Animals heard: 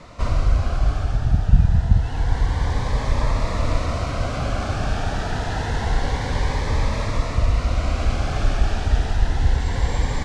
Cedar Waxwing